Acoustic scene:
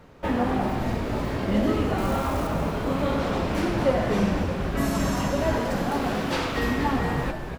cafe